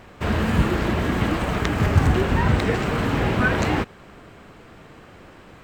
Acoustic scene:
street